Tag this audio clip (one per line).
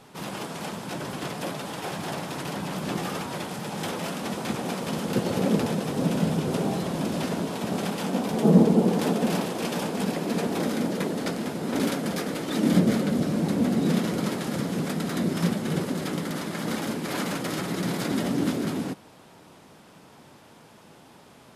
rain
hail